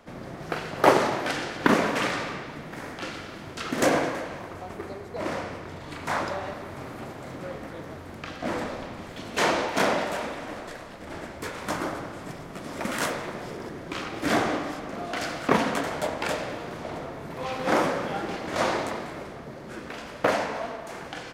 custard-square-with-skateboarders-edited
Stereo recording of about 5 lads skateboarding in a small square (Custard Factory, Birmingham UK). Sound of wheels rumbling and nice meaty thwacks as the lads jump then land. They went around the square and some movement across the stereo image is audible. There is traffic noise from a nearby main road. Some comments and talking between the lads is audible but not clearly articulated. Recorded on a Zoom H2 with the built in front microphones (90 degree nominal separation).
field-recording, skateboarders